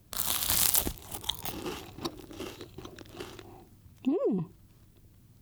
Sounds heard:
chewing and mastication